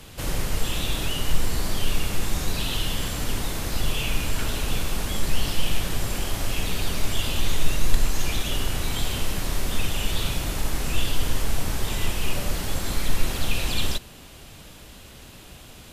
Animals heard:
Brown Creeper, Eastern Wood pewee, Ovenbird, Red-eyed Vireo